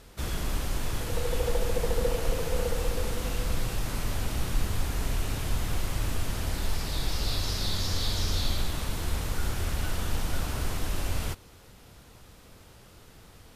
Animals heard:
Ovenbird, Pileated Woodpecker